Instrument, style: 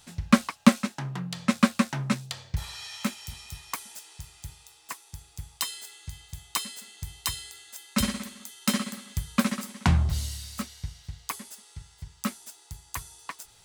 drum kit, latin